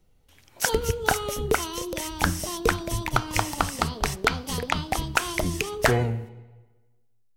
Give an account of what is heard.
mouth music with ethnic ryhthm
mouth-music, african, beat, music, rhythm, ethnic, beatbox, rap